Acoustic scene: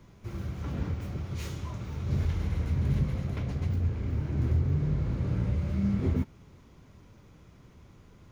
bus